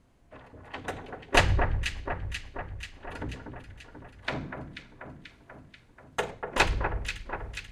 Door Open Close
This is a simple door opening and closing about three times. No creaking; very quiet door. Recorded with a Zoom H4.
Door, close, open